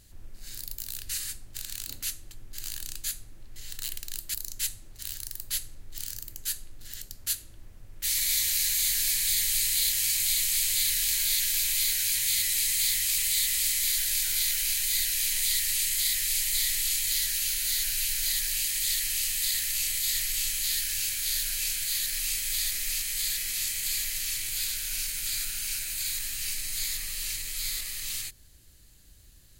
an obscene windup toy: the monkey pleasures itself when wound up. a crazy toy from some crazy friends, found in a Chinese shop. recorded with binaurals.